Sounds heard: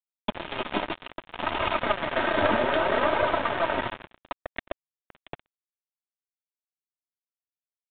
fill (with liquid), liquid